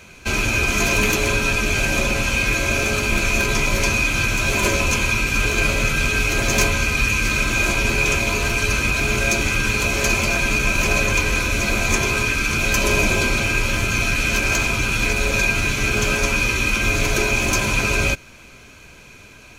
ambient noise (radiator)
A mono recording of an incessant radiator that made a lot of noise during a recording session. Rather that simply wait it out, I chose to record the annoying sound. No processing; this sound was designed as source material for another project.
ambience, hissing